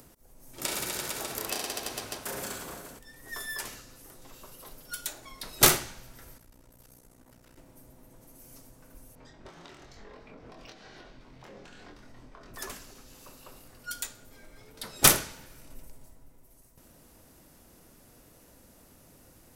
photocopier door
sound produced when opening the tray of the photocopier, where is situated the paper to be copied.